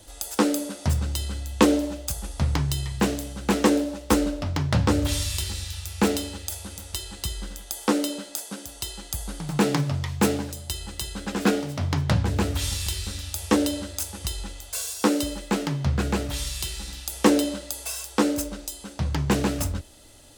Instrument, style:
drum kit, afrocuban